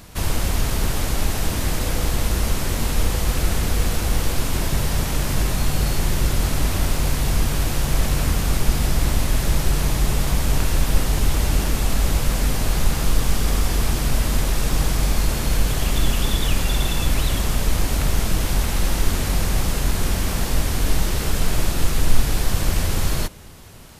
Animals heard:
Black-throated Green Warbler, Purple Finch